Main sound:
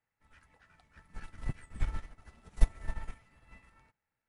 siren